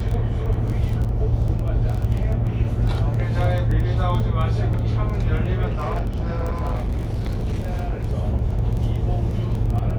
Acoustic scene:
bus